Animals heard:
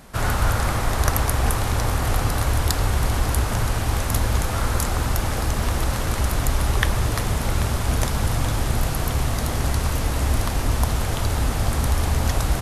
American Crow